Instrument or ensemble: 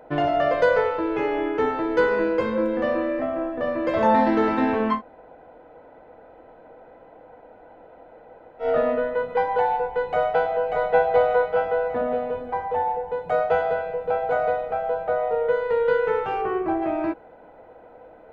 solo piano